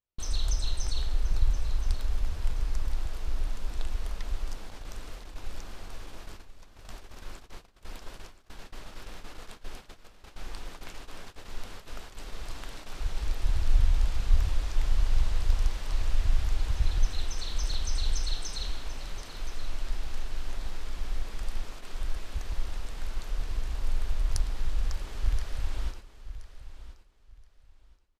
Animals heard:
Ovenbird